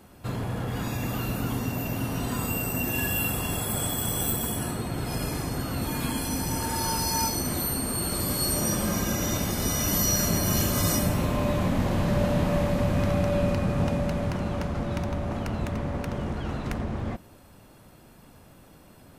Dockside Soudscape
This is a soundscape I made for a large scale art and oral history event for Light Night in Liverpool.
It was designed to create the texture of a working Docks in Liverpool in the 50's & 60's.
Some of my sounds from a Tascam DR-07 MKII.
Plus
Props to these sounds to adding to the mix.
98479__juskiddink__flock-of-seagulls
72805__lg__steam-whistle-090518
106111__thatjeffcarter__clanking-warehouse-combined-stereo
145721__rmutt__mooring-rope
171376__klankbeeld__container-port-01
213600__genghis-attenborough__train
222037__sailor55__marinepiledriver-sel
244233__ikbenraar__car-ferry-terminal-dover
Cheers
Gav
Working-Harbour, Ship-Sounds, Docks